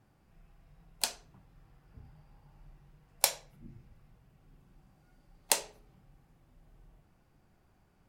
Using light switch.